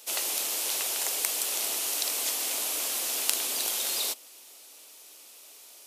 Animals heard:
Winter Wren